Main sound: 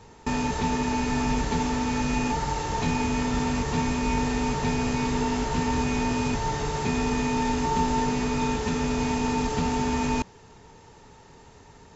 slide rail